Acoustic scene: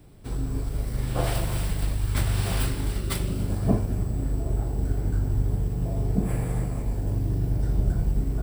elevator